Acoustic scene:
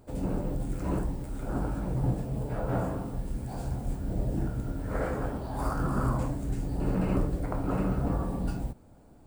elevator